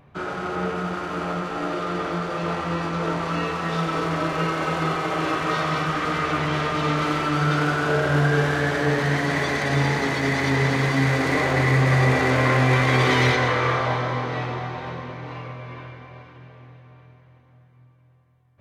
Bells from Hell (One Shot)
Ambience, Bell, slow, Ticking